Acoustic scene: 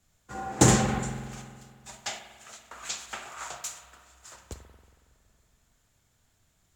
restroom